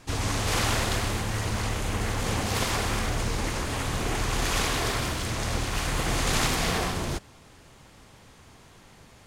Water wave Beach Peoples ships Field-recording 200815 0037
Water wave Beach Peoples ships Field-recording
Recorded Tascam DR-05X
Edited: Adobe + FXs + Mastered
shore, field-recording, ships, beach, coast, seaside, vast, speak, Peoples, water, people, ocean, waves, sea, Peaceful, nature, wave